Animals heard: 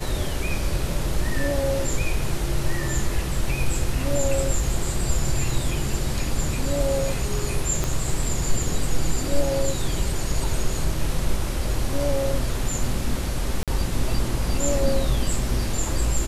Scrub Tanager, unidentified bird